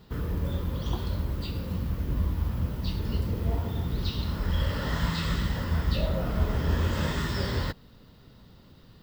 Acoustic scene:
residential area